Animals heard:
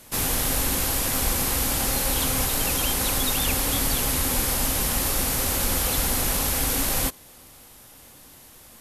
House Finch